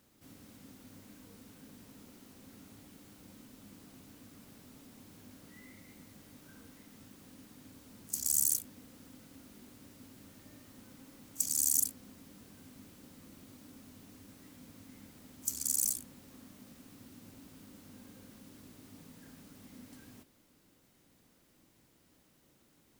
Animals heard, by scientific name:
Chorthippus albomarginatus